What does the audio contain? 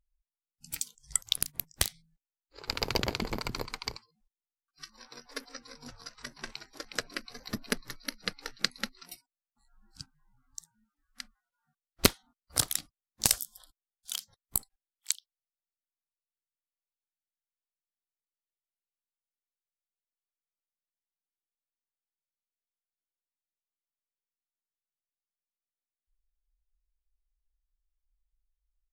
A foil/plastic packet of ibuprofen being shaken, popped, tapped, scraped and crumpled.
Microphone: Zoom H2